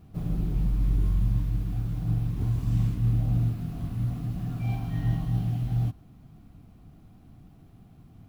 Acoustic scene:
elevator